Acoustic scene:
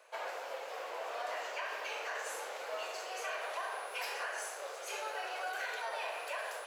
subway station